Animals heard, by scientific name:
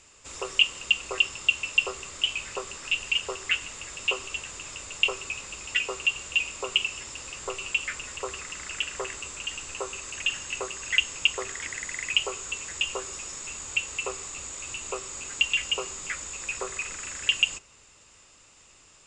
Boana bischoffi, Boana faber, Sphaenorhynchus surdus